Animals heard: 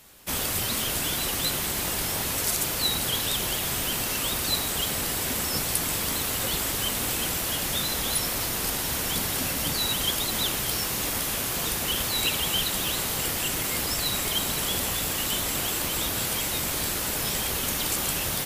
Red-backed Scrub-Robin